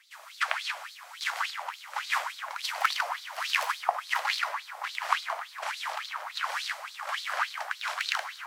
carpet 18a trekkingboots walk
Walking on carpet: trekking boots. Recorded with a ZOOM H2 in a basement of a house, normalized with Audacity.
steps, footsteps, footstep